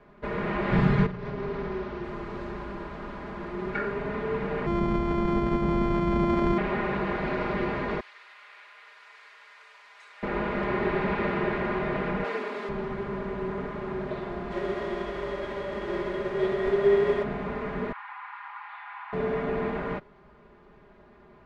WIND IN MUSEUM LIFTSHAFT
The sound of wind recorded in a museum lift shaft early evening, on a very stormy day. Doors creaking open and banging shut, an electric fire's thermostat clicking on and off, and also the noise from the lift's calling system can be heard.